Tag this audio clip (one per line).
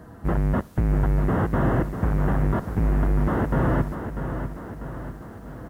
distortion
minimal
lo-fi
loop
noise
hard
beat
bass
drum